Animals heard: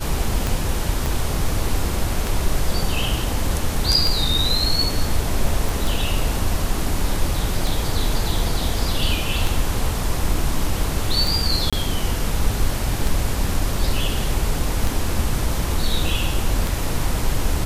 Eastern Wood pewee, Ovenbird, Red-eyed Vireo